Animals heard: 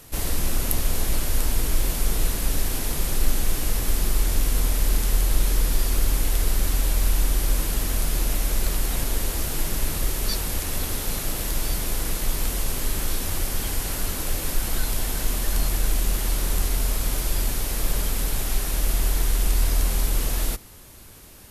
Hawaii Amakihi